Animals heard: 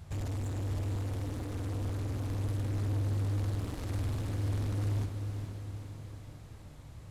unidentified bird